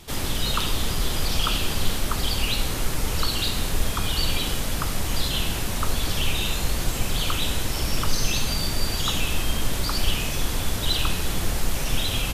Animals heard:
Black-throated Green Warbler, Ovenbird, Red-eyed Vireo, Unknown Mammal